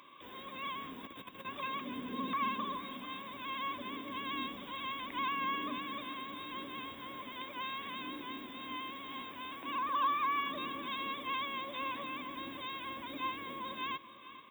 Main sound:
mosquito